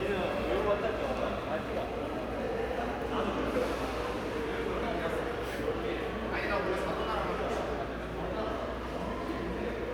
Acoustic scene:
subway station